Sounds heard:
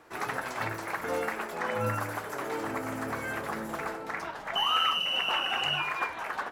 applause, human group actions